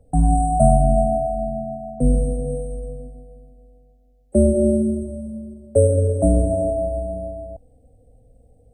mystical melodic gling, computer music box
mystical, box, melody, gling, music, glang, music-box